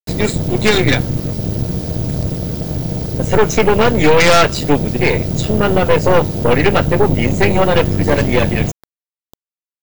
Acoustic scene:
car